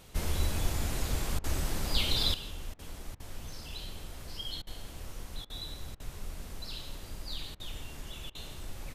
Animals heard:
Blackburnian Warbler, Blue-headed Vireo, Hermit Thrush, Red-eyed Vireo